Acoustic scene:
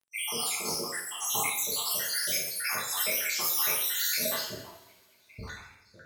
restroom